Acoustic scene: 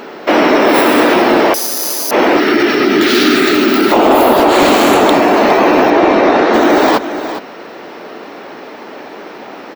residential area